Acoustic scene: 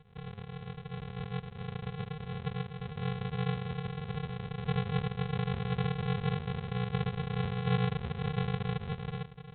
car